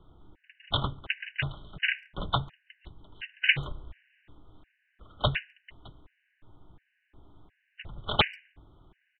noises made inserting / ejecting a mini-cassette into a deck. Shure WL183 into Fel preamp and Edirtol R09 recorder
cassette, machine, mechanical